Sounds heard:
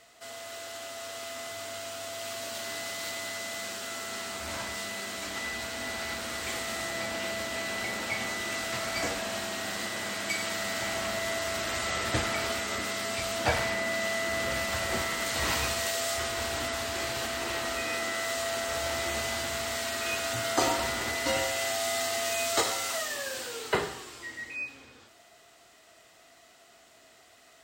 cutlery dishes, microwave, running water, vacuum cleaner